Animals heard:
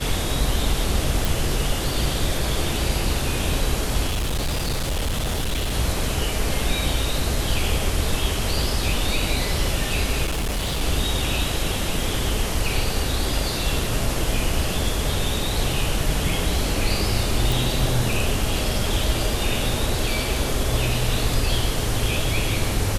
American Robin, Eastern Wood-Pewee, Red-eyed Vireo